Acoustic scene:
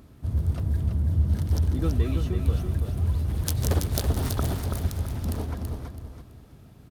car